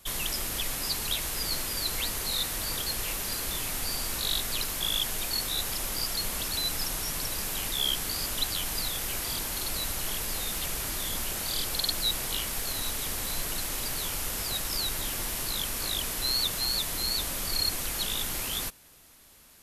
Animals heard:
Eurasian Skylark